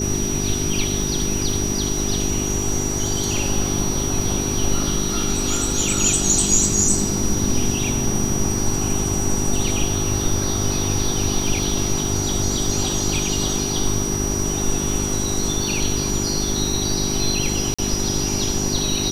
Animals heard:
American Crow, Black-and-white Warbler, Ovenbird, Red-eyed Vireo, Tennessee Warbler, Winter Wren, Yellow Warbler